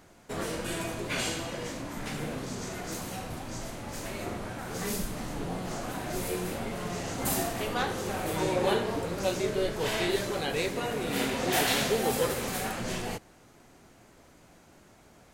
20Toma1PALOMINORestauranteVOCESCaldodecostilla
field-recording, grabacion-de-campo, paisaje-sonoro, palomino-sounds, proyecto-SIAS-UAN, SIAS-UAN-project, sonidos-de-palomino, soundscape